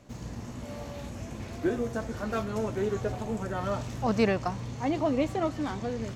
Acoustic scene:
crowded indoor